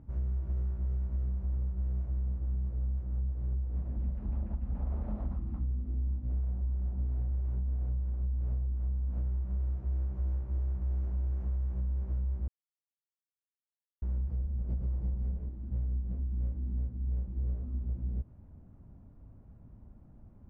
chair lift2
Sound from inside a mountain chair lift.
chair-lift, glacier